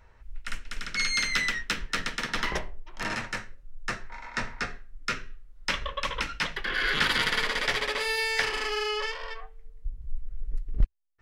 Squeaking Door
cacophonous, close, door, squeaky, cellar, wooden, squeeky, discordant, squeak, opening, Squeaking, open, gate, wood